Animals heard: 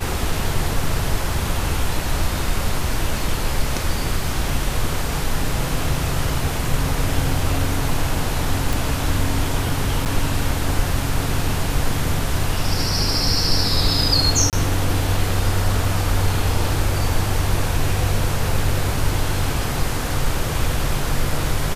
Black-throated Green Warbler, Pine Warbler